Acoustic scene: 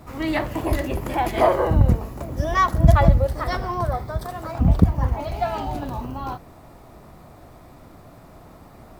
residential area